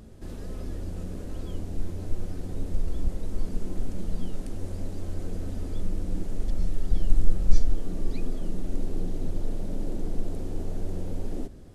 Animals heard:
Hawaii Amakihi